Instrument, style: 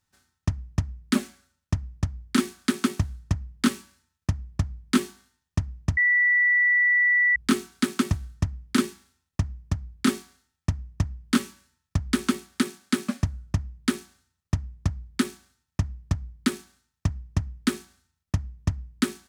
drum kit, rock